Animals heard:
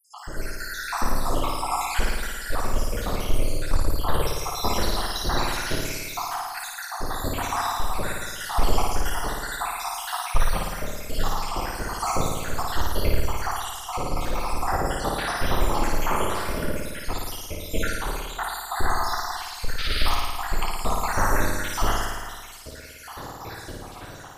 Pine Warbler